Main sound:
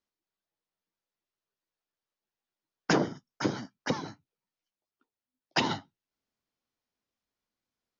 cough